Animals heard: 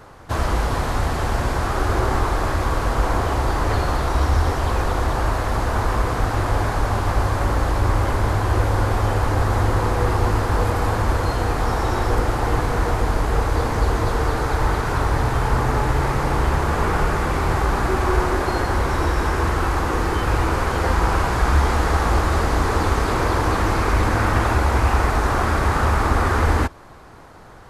Eastern Towhee, Swamp Sparrow